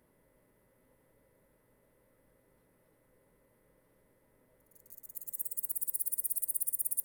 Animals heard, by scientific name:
Pholidoptera littoralis